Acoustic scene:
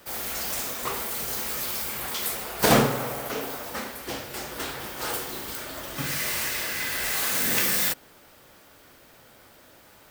restroom